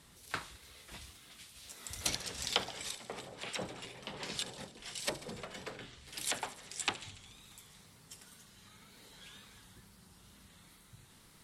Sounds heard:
footsteps, keychain